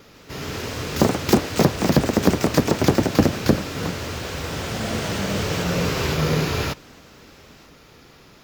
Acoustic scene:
kitchen